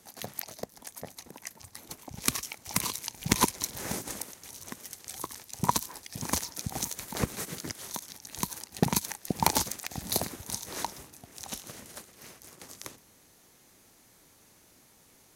Dog gnawing a bone
My dog is gnawing a big bone in his bed. Recorded with my iPhone + Tascam iM2 mic. Very close perspective.
eating, meat, close, chew, zombie, flesh, bones, chewing, Dog, bone, perspective, gnawing